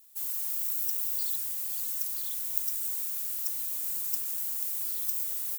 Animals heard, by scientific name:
Saga hellenica